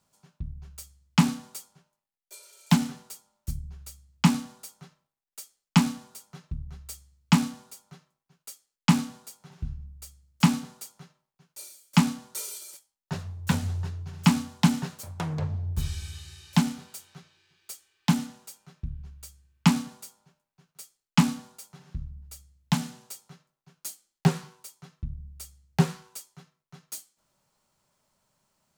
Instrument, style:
drum kit, country